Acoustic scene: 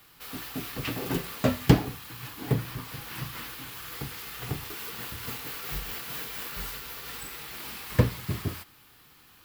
kitchen